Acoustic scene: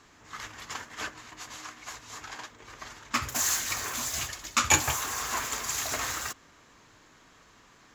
kitchen